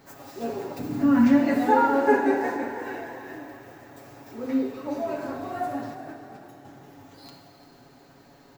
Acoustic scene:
elevator